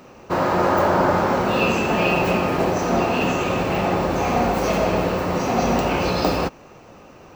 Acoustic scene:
subway station